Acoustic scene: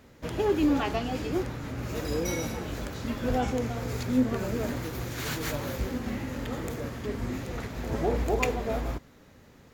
residential area